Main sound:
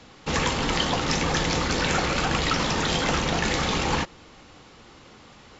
pump